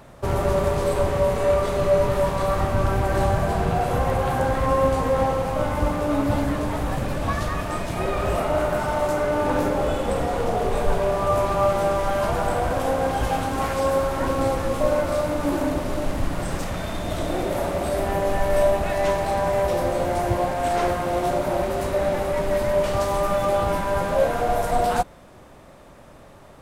recorded with H4nZoom, in Khulna, Bangladesh. Light rain & thunder, kids playing in the streets, and muezzins, trafic sounds & works at background.